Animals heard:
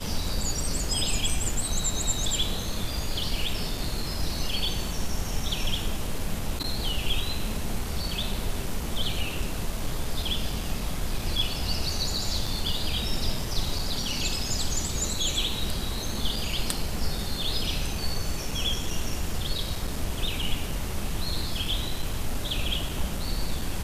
Black-and-white Warbler, Chestnut-sided Warbler, Eastern Wood pewee, Red-eyed Vireo, Winter Wren